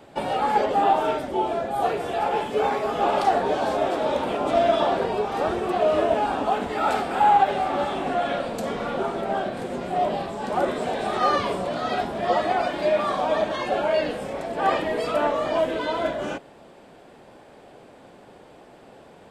Floor trading6
Sounds from a stock exchange trading floor, phones ringing, light chatter and conversation,